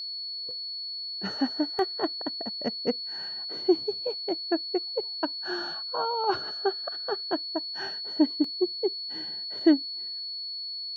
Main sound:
laughter